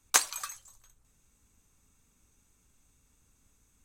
Bottle Smash FF171
1 high pitch, quick bottle smash, hammer, liquid, bright sound
bottle-smash, liquid-filled